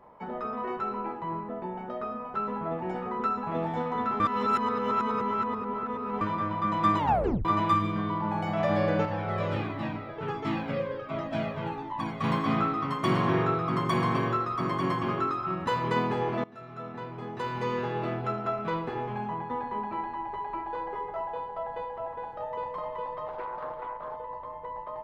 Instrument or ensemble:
solo piano